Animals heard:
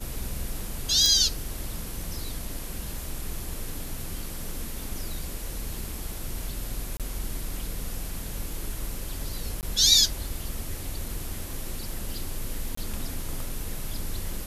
Hawaii Amakihi, Hawaiian Hawk, House Finch, Warbling White-eye